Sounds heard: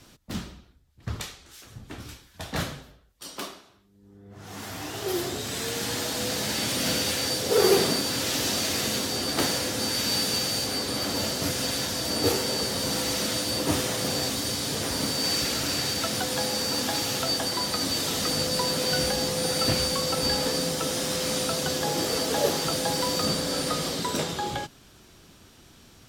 footsteps, phone ringing, vacuum cleaner